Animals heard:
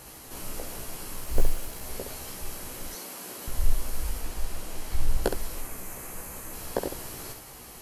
Hawaii Amakihi